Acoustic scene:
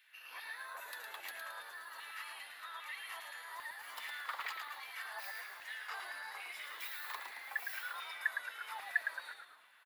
car